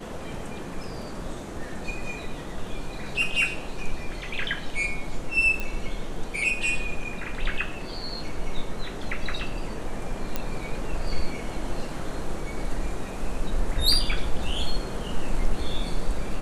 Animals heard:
Iiwi, Omao